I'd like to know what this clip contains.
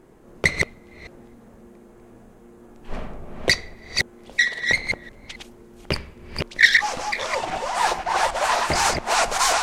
Squeaky Shoes
shoes squeaking on a kitchen floor.
floor, squeaky, kitchen